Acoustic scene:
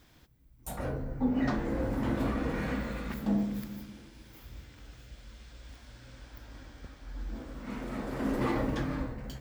elevator